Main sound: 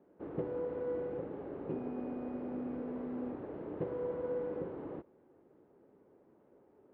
slide rail